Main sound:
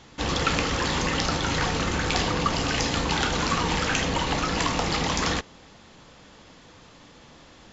pump